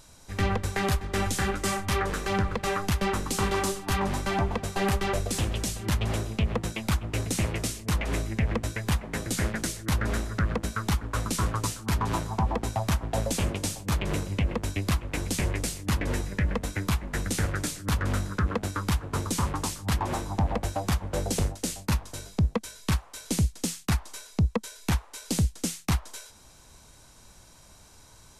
This is background music made by Gumpy!
You can use this in your YT-videos.
OUR CHANNEL: ProAnanas
PROGRAMS USED: Cubase.